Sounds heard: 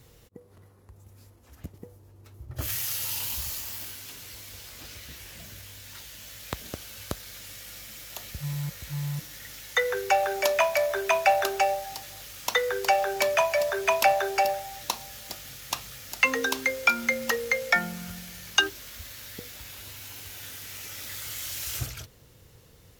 light switch, phone ringing, running water